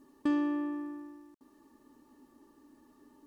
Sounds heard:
acoustic guitar, guitar, plucked string instrument, musical instrument, music